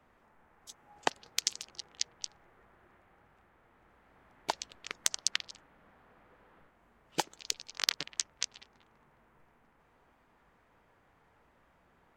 kicking a stone away with a shoe towards the microphone. stereo recording on a street surface
kick, shoe, street